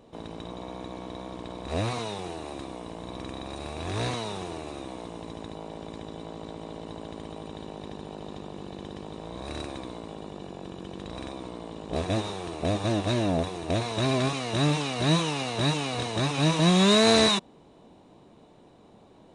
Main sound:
chainsaw